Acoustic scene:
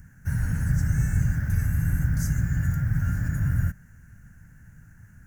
car